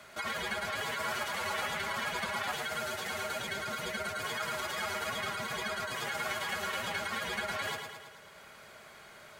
YEET (Sped)
I pushed the tempo of a bunch of stuff in Ampify as high up as they could go, then sped it up and took the pitch up two octaves. This was the result.
electronic, experimental, extratone, flex, laser, sci-fi, sound-enigma, space-war